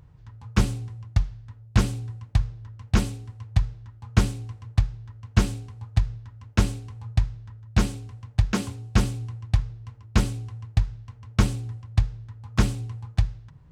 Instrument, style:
drum kit, rock